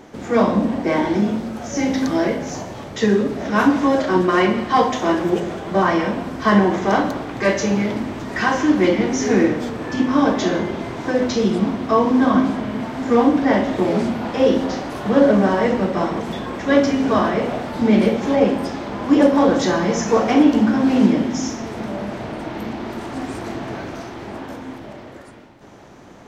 Arriving and departing trains and announcements at Berlin main station, lower deck. Zoom H2